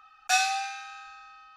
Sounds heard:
gong, percussion, musical instrument, music